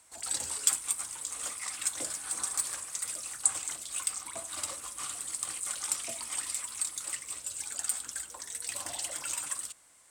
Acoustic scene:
kitchen